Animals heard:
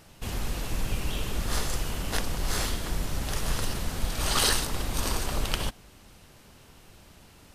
Red-eyed Vireo